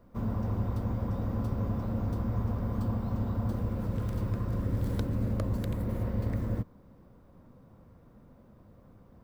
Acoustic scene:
bus